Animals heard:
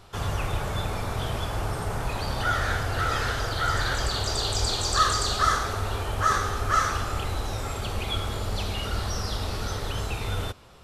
American Crow, Gray Catbird, Ovenbird